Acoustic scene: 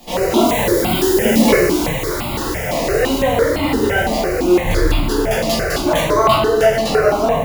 restaurant